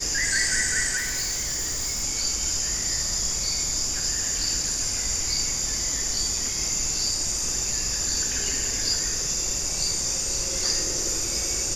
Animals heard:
Solitary Black Cacique